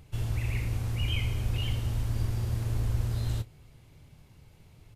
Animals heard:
American Robin, Red-eyed Vireo